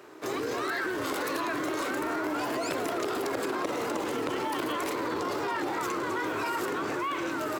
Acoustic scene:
park